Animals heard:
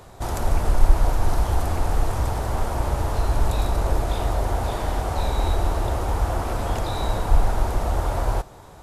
unidentified bird